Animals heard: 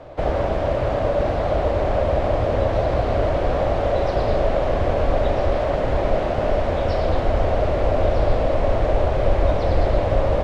American Goldfinch